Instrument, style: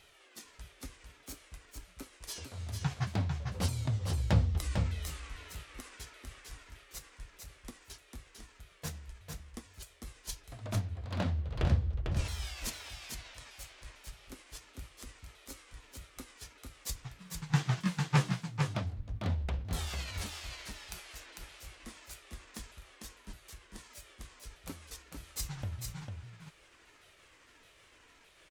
drum kit, latin